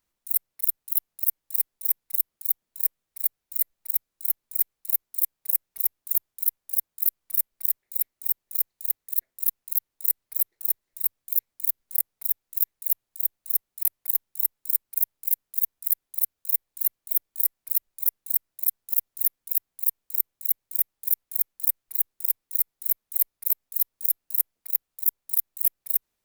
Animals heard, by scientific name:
Decticus verrucivorus